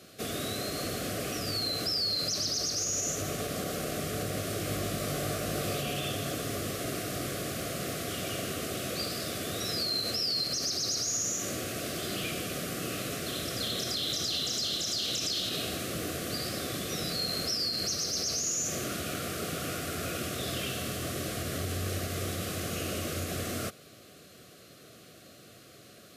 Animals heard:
Black-throated Blue Warbler, Eastern Wood pewee, Ovenbird, Red-eyed Vireo